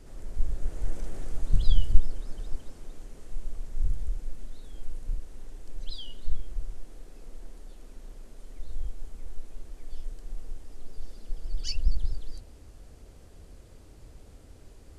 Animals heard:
Hawaii Amakihi